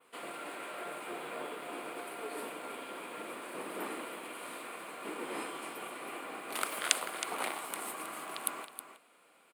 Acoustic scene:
subway